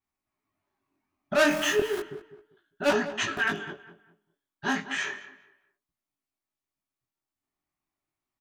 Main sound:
sneeze